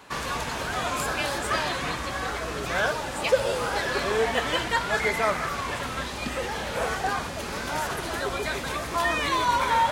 120617 Central Park ambience, kids, voices, running, yelling NYC
Urban park ambience, kids, traffic, Central Park, NYC (2012). Sony M10.
city, kids